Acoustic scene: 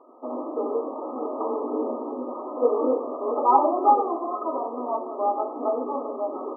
cafe